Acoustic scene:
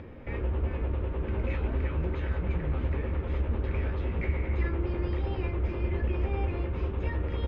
bus